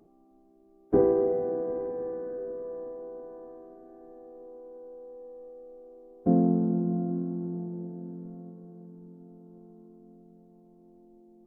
Sad piano music for a variety of projects.
Made with FL studio 21.
--------------------------------------WARNING-----------------------------------------
You are allowed to: Share/edit/remix/use/integrate this song in any project as long as the appropriate credits are given or if the project remains private. Failing to comply will result in your project, any type, being taken down.